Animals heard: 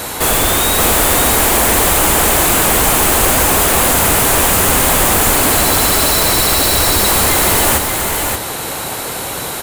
Eastern Wood pewee, Pine Warbler